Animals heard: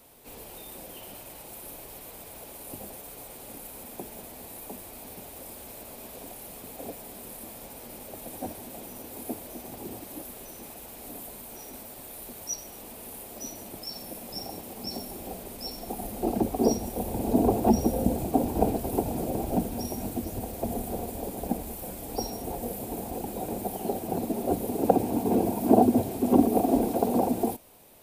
Cinnamon-chested Bee-eater, Waller's Starling